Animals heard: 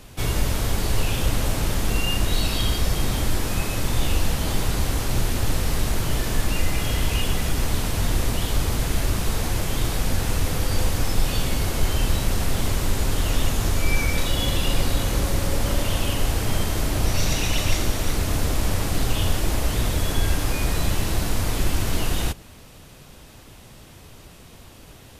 American Robin, Hermit Thrush, Red-eyed Vireo